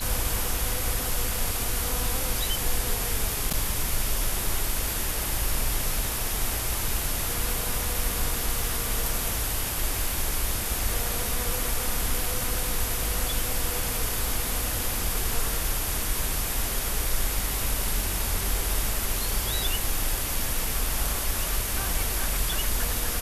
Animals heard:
Hawaii Amakihi